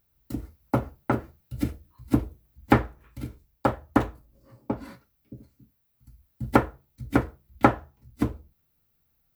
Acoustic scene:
kitchen